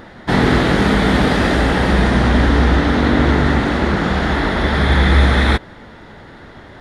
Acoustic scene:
street